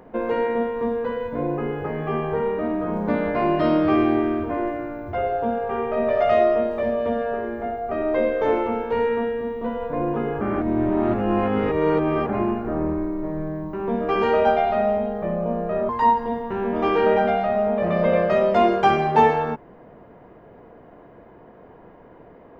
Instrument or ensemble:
solo piano